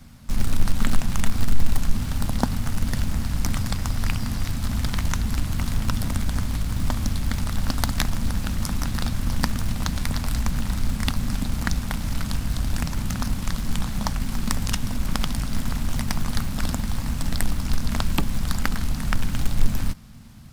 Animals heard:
Yellow-rumped Warbler